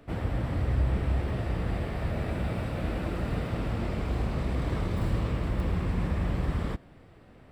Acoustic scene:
residential area